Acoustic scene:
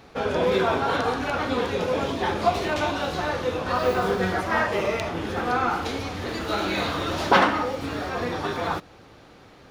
crowded indoor